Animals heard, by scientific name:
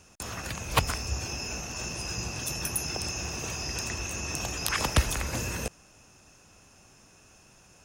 Hapithus saltator